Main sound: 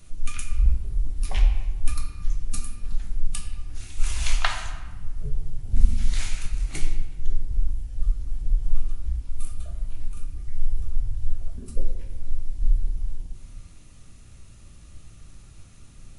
drip